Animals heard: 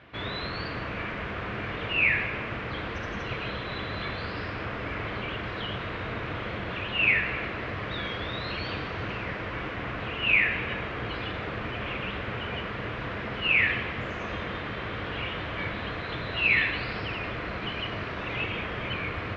American Robin, Black-capped Chickadee, Black-throated Blue Warbler, Eastern Wood pewee, Red-eyed Vireo, Veery